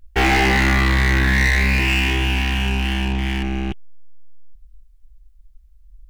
A acid one-shot sound sample created by remixing the sounds of